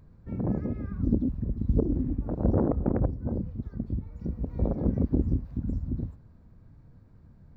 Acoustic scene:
residential area